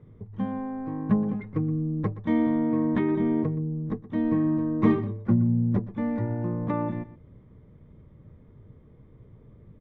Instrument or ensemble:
acoustic guitar